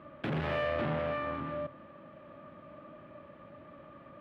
screechy guitar thing
A random sound from the guitar.
distortion, effect, electric, guitar